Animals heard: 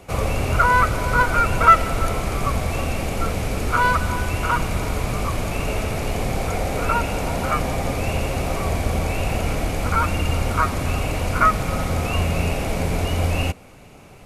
Canada Goose